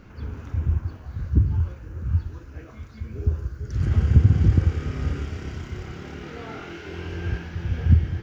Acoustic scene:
residential area